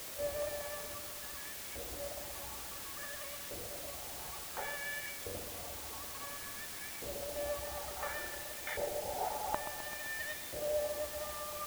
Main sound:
mosquito